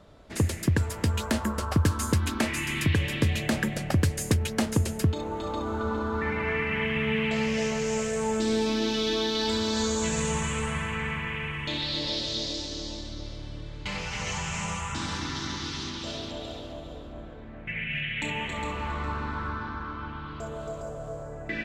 Meet The Fish (loop)
A short rhytmic loop made for a little unreleased demo game :)
fish, free, game, loop, meet, music, rhytmic, soundtrack